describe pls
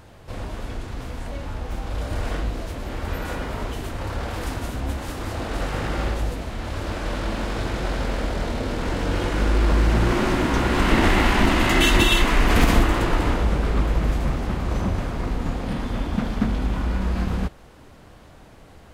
street busy near market people activity knife sharpening and traffic esp throaty busses pass slow close and nearby over cobblestones Cusco, Peru, South America